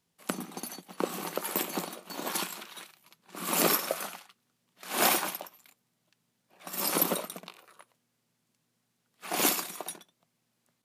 Glass-Plate Crunching
A plate broke in the house so to avoid trouble we taped it up inside a box...course once it rattled a bit I couldn't help myself.
Recorded on an iPhone 6.